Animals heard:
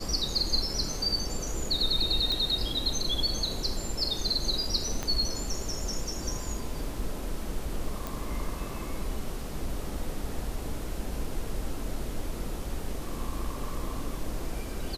Hairy Woodpecker, Hermit Thrush, Winter Wren